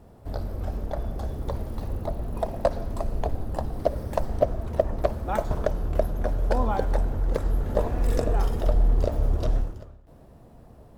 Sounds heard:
livestock and farm animals and working animals, animal